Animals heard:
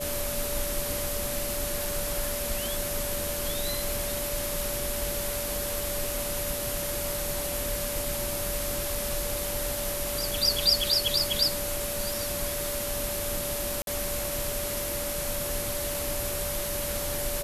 Hawaii Amakihi